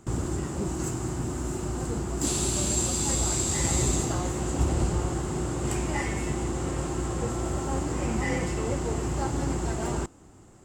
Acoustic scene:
subway